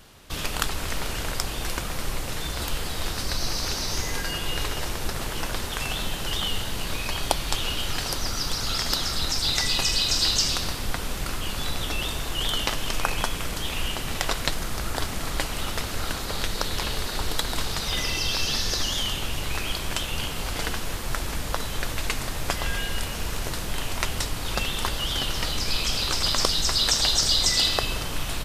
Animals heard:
American Crow, Black-throated Blue Warbler, Chestnut-sided Warbler, Ovenbird, Scarlet Tanager, Wood Thrush